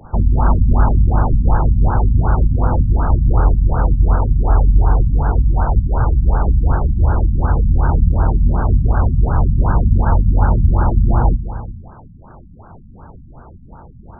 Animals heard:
Chestnut-sided Warbler, Red-eyed Vireo